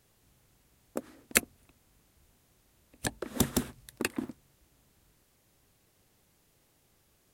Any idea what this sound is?
CAR-GEARSTICK, Volkswagen Golf GLE 1.8 Automatic, changing gears with gearstick, different changes, engine off-0001
Part of Cars & other vehicles -pack, which includes sounds of common cars. Sounds of this pack are just recordings with no further processing. Recorded in 2014, mostly with H4n & Oktava MK012.
Volkswagen, car, stick-shift, vehicle, automatic, gearstick